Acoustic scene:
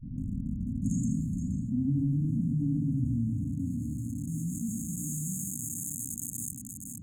restaurant